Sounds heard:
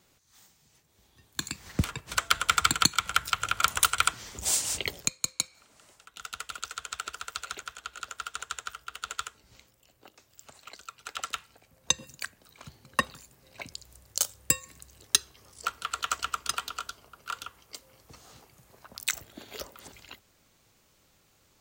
cutlery dishes, keyboard typing